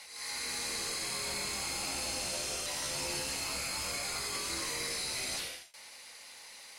Screech FX
A screechy sound effect.